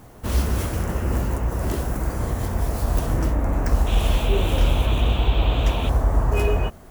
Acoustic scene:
residential area